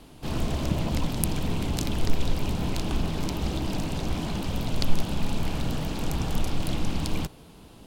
Lake Boga Evening
Recorded at Lake Boga in Victoria, Australia. There was a light shower.
Recorded using my Zoom H4 with a Rycote wind sock.
Australia, Boga, Lake-Boga, Murray, Murray-river, ambience, atmos, atmosphere, australian, birds, car, cars, distant-cars, evening, field-recording, industrial, lake, nature, night, pelican, pelicans, rain, river, rumble, wetlands